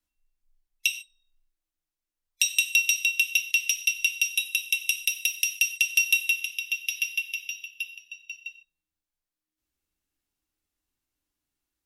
Glass and metal
Metal hit a glass cup
glass, Mus152, cup, sound